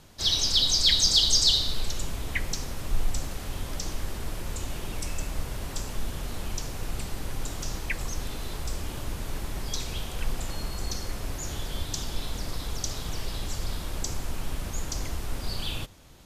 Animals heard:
Black-capped Chickadee, Black-throated Green Warbler, Ovenbird, Red-eyed Vireo